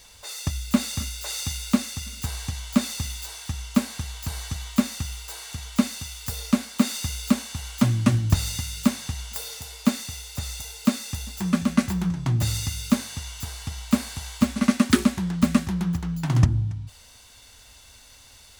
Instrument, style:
drum kit, rock